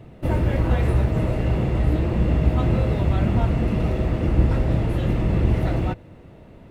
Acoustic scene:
subway